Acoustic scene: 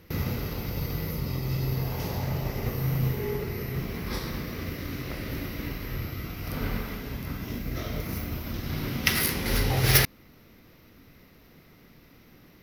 elevator